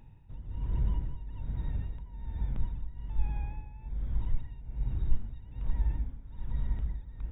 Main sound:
mosquito